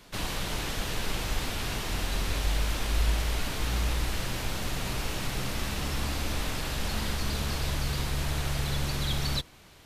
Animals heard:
Black-throated Green Warbler, Ovenbird